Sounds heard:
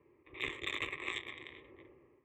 rattle